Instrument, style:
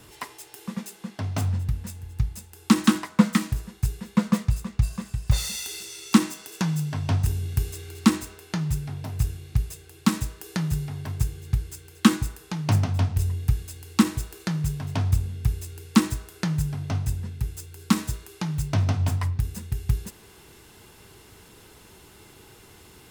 drum kit, afrocuban